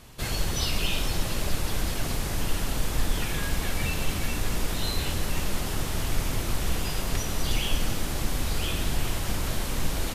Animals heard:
Blue-headed Vireo, Hermit Thrush, Red-eyed Vireo, White-breasted Nuthatch